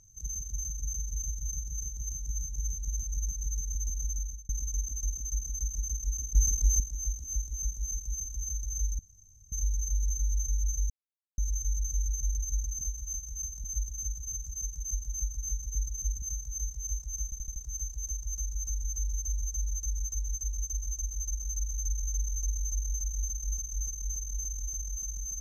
A bass note created with the free version of the "Dronos" VST
Turned down to 10 bpm
Effects: Reverb, Compressor.
ambient, atmosphere, bass, cavern, cavernous, dark, deep, drone, effect, fx, gloomy, odds, pad, sinister, soundscape, soundshape, sub, subwoofer